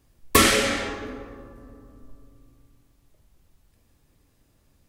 Bright metallic hit. Junk Cymbal.